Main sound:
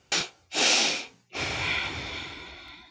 sigh